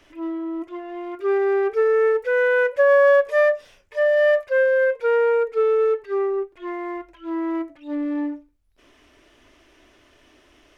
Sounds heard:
wind instrument and woodwind instrument, musical instrument, music